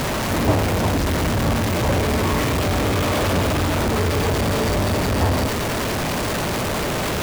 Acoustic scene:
subway station